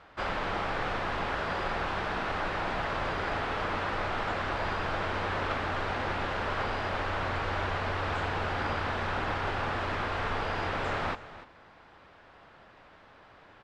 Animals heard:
Rufous-capped Warbler